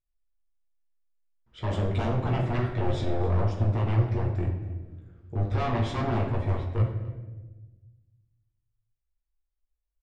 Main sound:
speech